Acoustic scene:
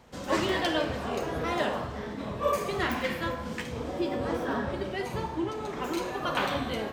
restaurant